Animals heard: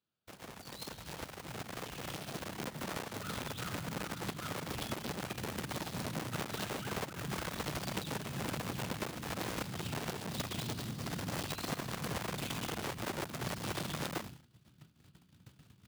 American Crow, Ovenbird, Red-eyed Vireo